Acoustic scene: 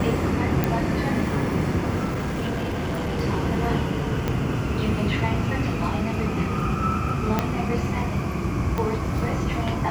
subway